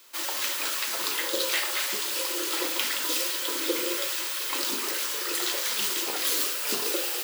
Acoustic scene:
restroom